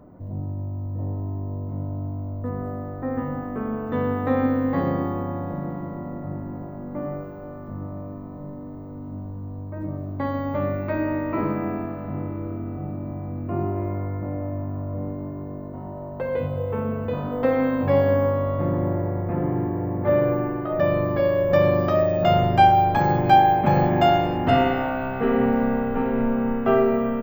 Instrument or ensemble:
solo piano